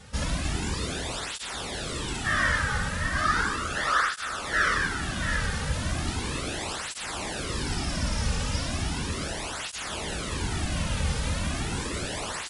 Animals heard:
American Crow, Black-capped Chickadee, Northern Parula